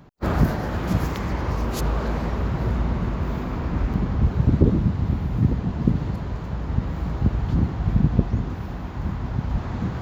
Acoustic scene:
street